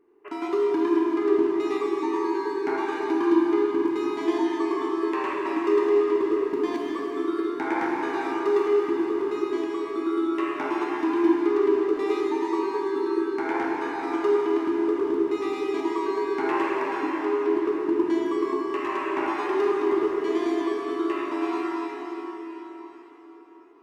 membrane Foundtain 2
acoustic, vst, analog